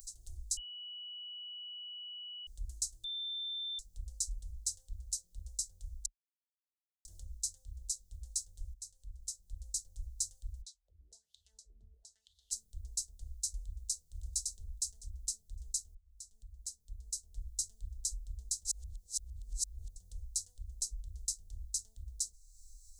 Synts Ableton Live, Sylenth1 , Kontakt.